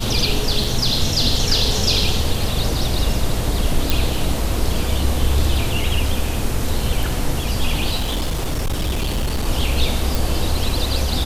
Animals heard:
Chestnut-sided Warbler, Eastern Wood pewee, Indigo Bunting, Ovenbird, Red-eyed Vireo